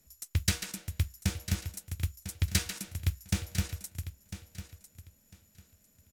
renu 01 116bpm
beat, loop, house, nujazz